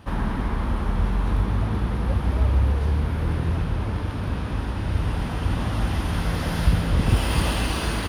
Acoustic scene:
street